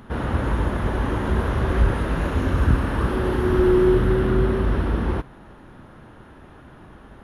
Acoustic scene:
street